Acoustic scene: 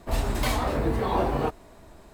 cafe